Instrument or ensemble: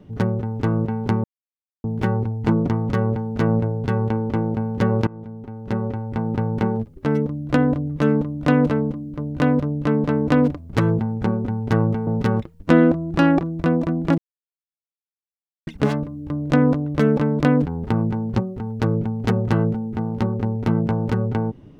acoustic guitar